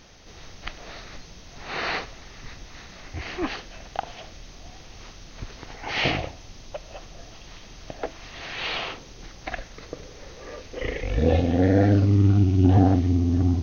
Bear like sounds (clean)
Recording of my cat snarling, recorded on Tascam DR 07, reduced the pitch and edited on Audacity.
animal, bear, best, deep, growling, monster, roar, snarl